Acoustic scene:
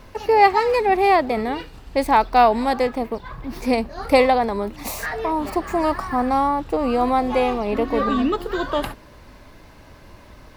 park